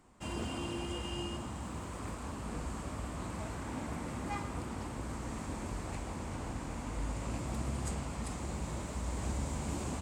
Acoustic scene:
street